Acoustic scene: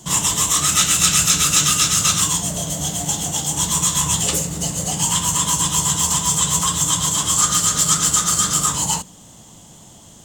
restroom